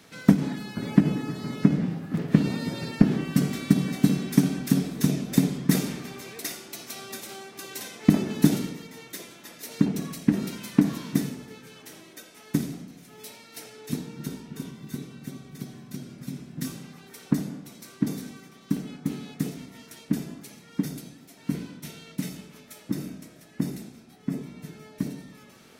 20160302 16.ushuaia.street
Street musicians play (trumpet, percussion) in Ushuaia (Tierra del Fuego, Argentina). Soundman OKM capsules into FEL Microphone Amplifier BMA2, PCM-M10 recorder.
ambiance, Argentina, drum, field-recording, music, percussion, street, Ushuaia